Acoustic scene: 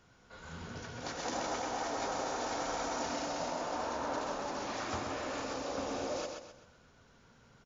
restroom